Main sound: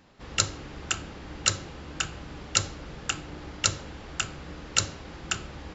valve